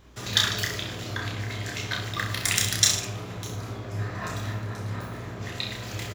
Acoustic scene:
restroom